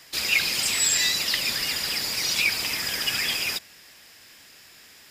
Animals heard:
Southern Black-Flycatcher